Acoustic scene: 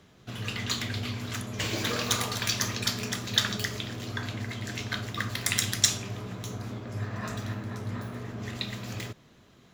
restroom